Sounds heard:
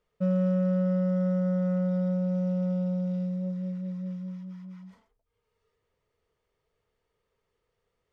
wind instrument and woodwind instrument, musical instrument, music